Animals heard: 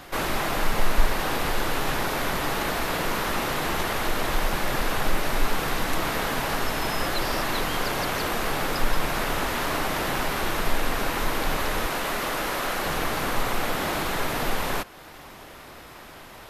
White-crowned Sparrow, unidentified bird